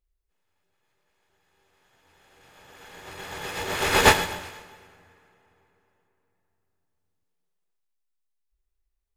Riser sound crested in Ableton 11.
120 Bpm. F note.